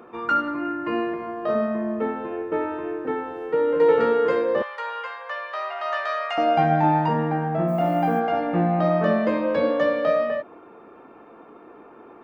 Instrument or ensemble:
solo piano